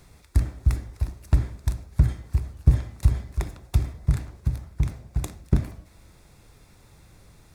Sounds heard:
run